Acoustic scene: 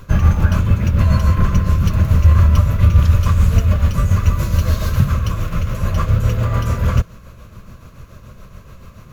car